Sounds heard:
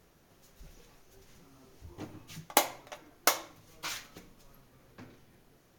footsteps, light switch